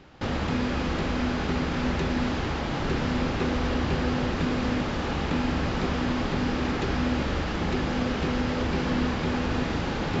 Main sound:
slide rail